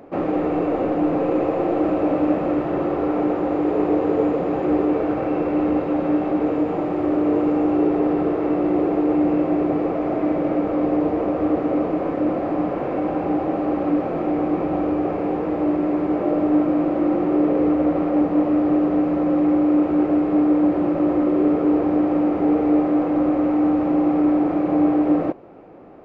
This is abstract background atmosphere. It *suggests* presence of many people, and busy place but it contains no voices.